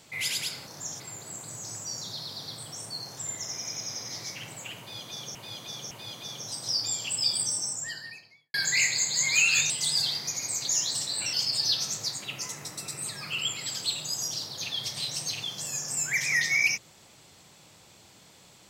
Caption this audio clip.
Gloucestershire wood in late April. Mid-morning. Birdsong. Blackbird and others